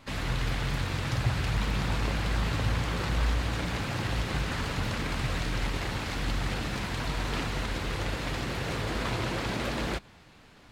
Soft rain with background noises
Recorded on Canon XF100 Camcorder with RODE NTG2 microphone
noise, ambiance, city, background, field-recording, ambient, rain, ambience, soft, soundscape, atmosphere, suburbs, background-sound